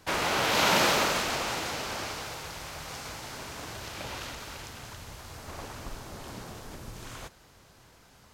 Thailand ocean waves crashing on beach cu frothy delicious
Thailand ocean waves crashing on beach close frothy delicious